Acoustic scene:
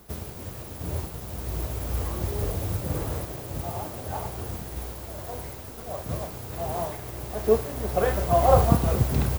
residential area